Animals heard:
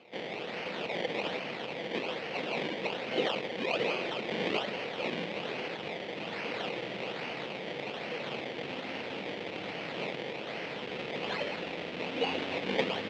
Broad-winged Hawk, Eastern Wood pewee, Red-eyed Vireo, Scarlet Tanager